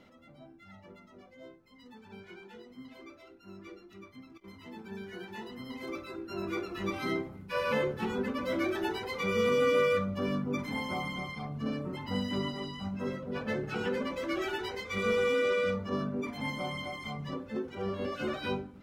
Violano Virtuoso - Self Playing Violin and Piano
This beautiful instrument was built for the World Fair (Exposition Universelle) in 1900. It is was a privilege to be able to record.